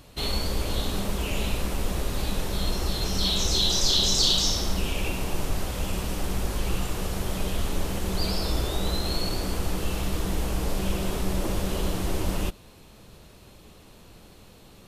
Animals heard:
Eastern Wood pewee, Ovenbird, Red-eyed Vireo